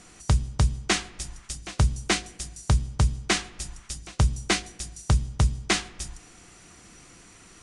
downtempo Drum loop created by me, Number at end indicates tempo
beat, drum, loop, downtempo, drumloop